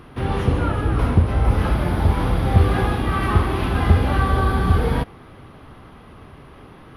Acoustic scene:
cafe